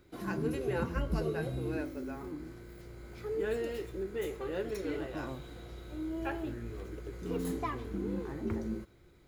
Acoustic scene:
restaurant